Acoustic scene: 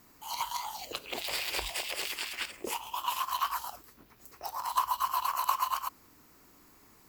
restroom